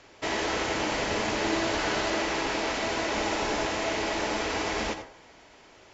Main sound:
fan